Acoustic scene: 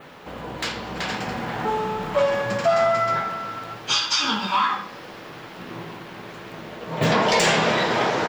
elevator